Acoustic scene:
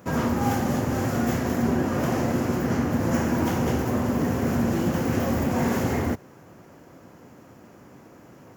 subway station